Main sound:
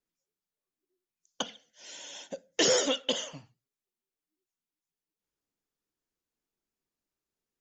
cough